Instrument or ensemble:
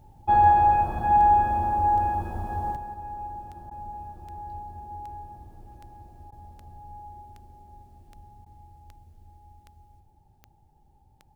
grand piano